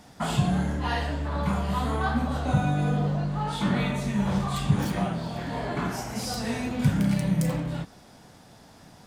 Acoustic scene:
cafe